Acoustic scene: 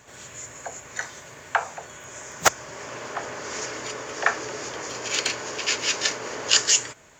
kitchen